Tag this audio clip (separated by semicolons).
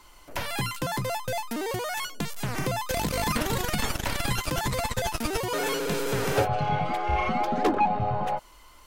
breakbeat; glitch; idm